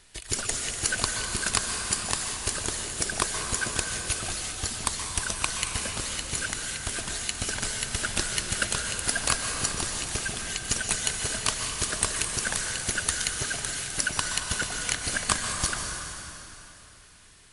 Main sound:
bicycle